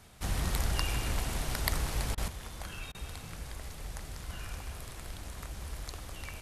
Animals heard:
Wood Thrush